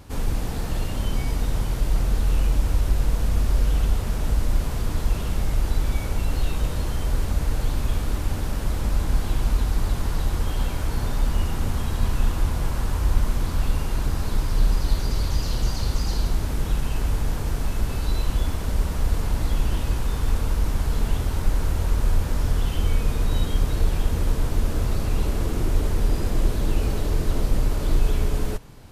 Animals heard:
Hermit Thrush, Ovenbird, Red-eyed Vireo